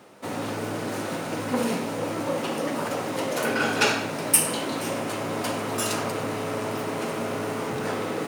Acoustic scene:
cafe